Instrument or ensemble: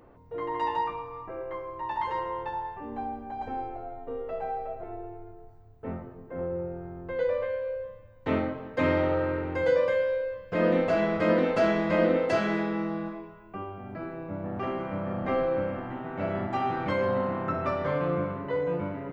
solo piano